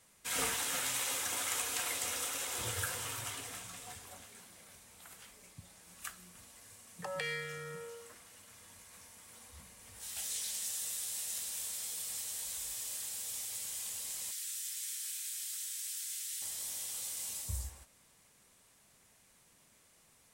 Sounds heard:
phone ringing, running water, toilet flushing